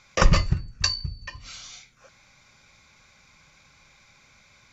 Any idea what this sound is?
awfulTHEaudio runterfallen 03
2 things falling on an carpet ground touching an metal chair, taken with AKGc4000b
ground, carpet, metal, thing, falling-down